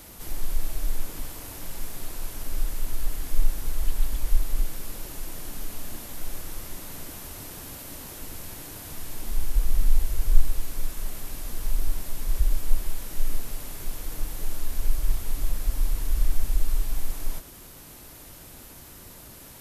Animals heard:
Gray-crowned Rosy-Finch